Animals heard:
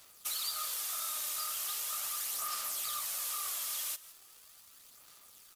Common Raven, Eastern Wood pewee, Red-eyed Vireo